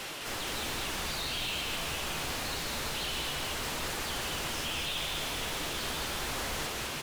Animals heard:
Red-eyed Vireo